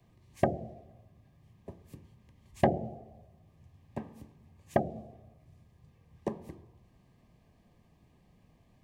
Recording of a plunger against the floor .
bathroom, suction